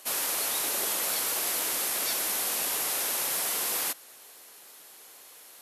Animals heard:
Hawaii Amakihi